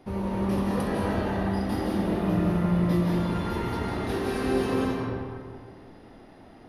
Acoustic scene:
crowded indoor